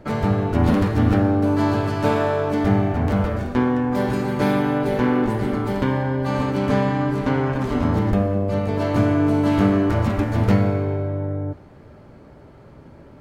Acoustic guitar music.
experimental, instrumental, music